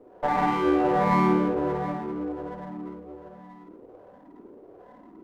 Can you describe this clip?
A short fanfare to play when a task is finished successfully. 3 of 3